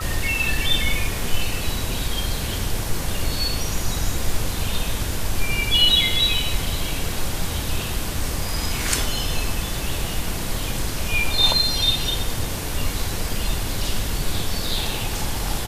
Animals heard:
Hermit Thrush, Red-eyed Vireo